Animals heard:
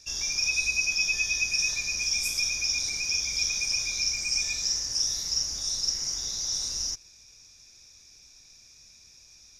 Gray Antbird